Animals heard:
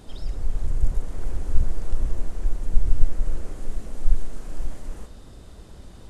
Hawaii Amakihi